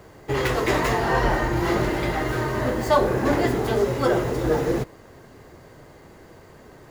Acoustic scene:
cafe